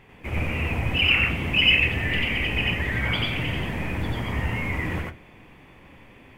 Date/Datum= 15.04.2010,
Time/Uhrzeit= 05:38Uhr
Lokation/Ort= Buschgraben-See,Berlin (south-Berlin)
Recorded with my handy.
Friendly greetings from Berlin-City,Germany!